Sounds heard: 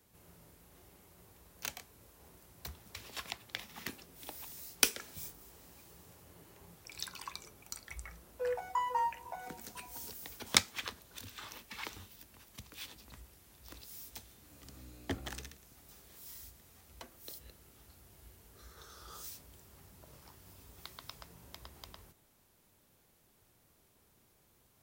phone ringing